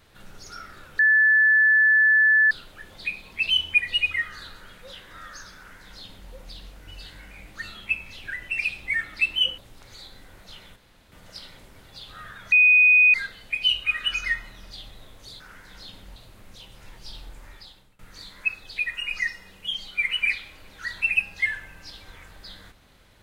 A Red whiskered Bulbul singing at dawn from a shed roof with House Sparrows in the background. Near Munnar, Kerala, 11th February 2006.
asia, birdsong, birdsounds, bulbul, dawn, field-recording, india, kerala, nature